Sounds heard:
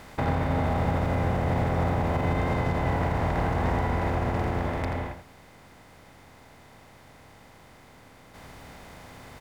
crowd, cheering, fireworks, human group actions, explosion